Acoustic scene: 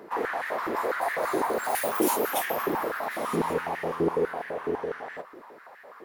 street